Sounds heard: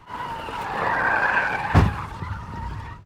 vehicle